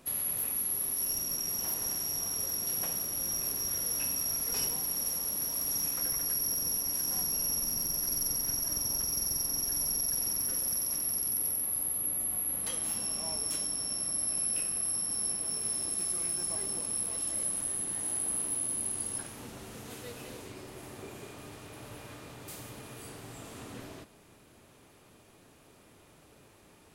Usine-12-ambiance-machines
Sounds recorded a few years ago in Le Mans. Semi automated line for car parts production.
plant, factory